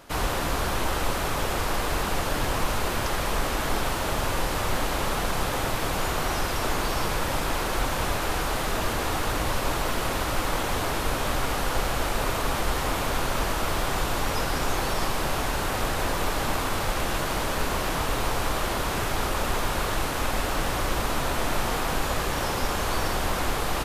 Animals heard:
Brown Creeper